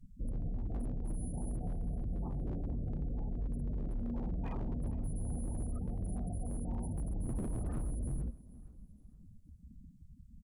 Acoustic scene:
elevator